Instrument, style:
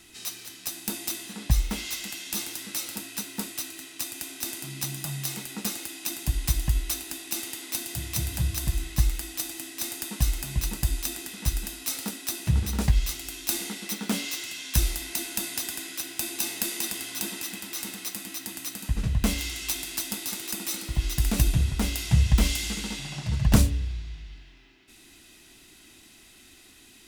drum kit, jazz